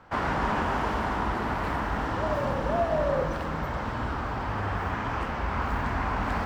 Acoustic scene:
street